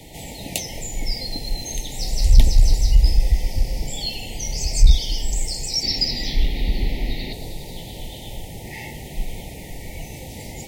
Recording of urban garden ambience. Fairly quiet, but lots of twittering birds. From 1.50 to 3.24 a plane comes in from distance and flies all the way past. Recorded on Zoom H1.